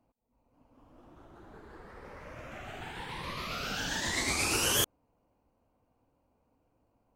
Engine start 01
electric-engine, electronic, house, machine, technical-sound, vacuum-cleaner